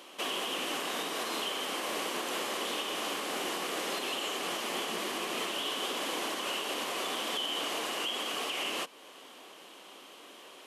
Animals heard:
Red-eyed Vireo, Scarlet Tanager